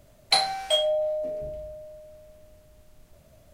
a simple door bell